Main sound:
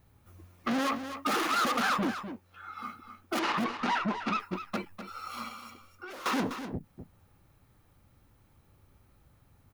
cough